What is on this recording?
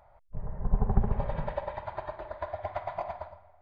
Creature deep growl
Blending walrus and a stork to depict a predator creature.
Sounds by:
beast, creature, creatures, growl, horror, monster, scary